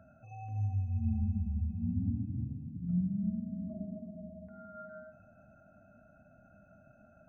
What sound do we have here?
An abstract soundscape created in Zebra depicting a melodic interpretation of radio wave transmission in outer space.
synthesized, abstract, soundscape, Zebra